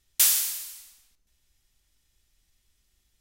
MATTEL HHO2
Open Hi-Hat from sampled analog drum computer. Mattel Synsonic Drum Pad.